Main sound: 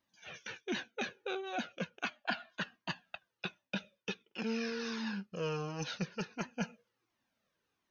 laughter